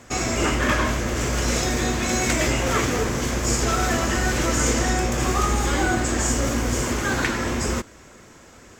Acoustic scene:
restaurant